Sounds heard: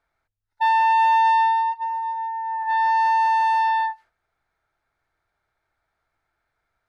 wind instrument and woodwind instrument, musical instrument, music